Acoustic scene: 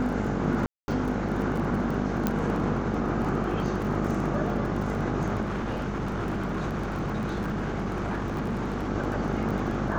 subway